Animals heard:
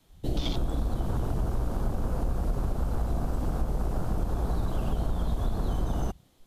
Black-throated Green Warbler, Purple Finch